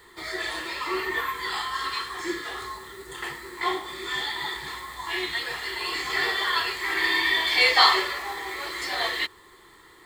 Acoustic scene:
crowded indoor